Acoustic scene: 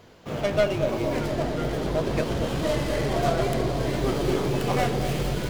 crowded indoor